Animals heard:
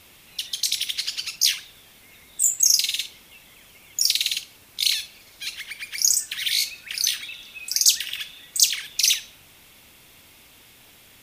White-browed Sparrow-Weaver